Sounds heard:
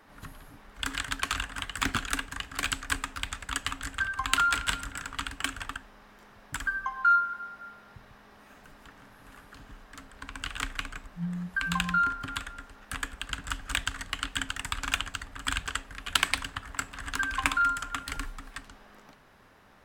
keyboard typing, phone ringing